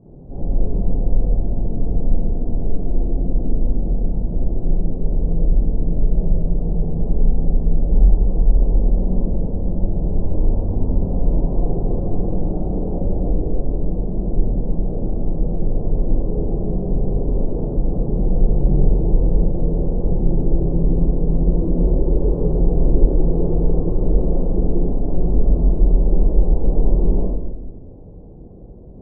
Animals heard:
Blue-headed Vireo, Hermit Thrush